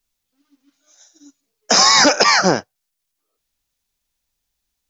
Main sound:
cough